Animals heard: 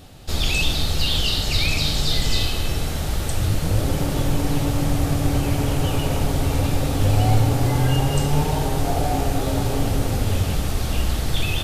Chestnut-sided Warbler, Ovenbird, Scarlet Tanager, Wood Thrush